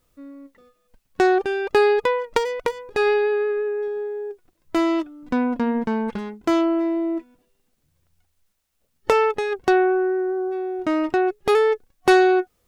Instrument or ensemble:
acoustic guitar